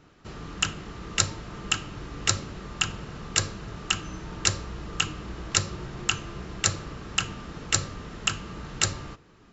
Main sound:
valve